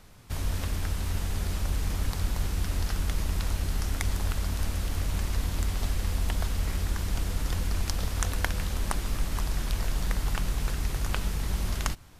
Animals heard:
Mourning Dove